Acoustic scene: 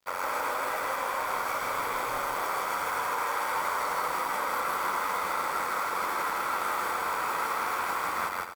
restroom